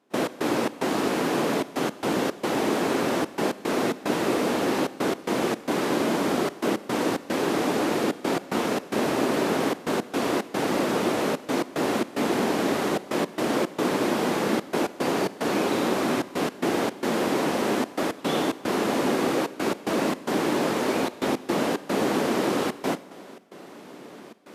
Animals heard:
Blue-headed Vireo